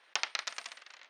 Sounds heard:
coin (dropping), domestic sounds and home sounds